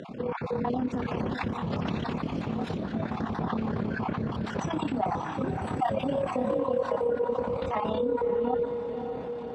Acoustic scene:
bus